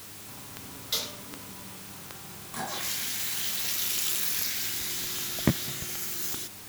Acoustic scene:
restroom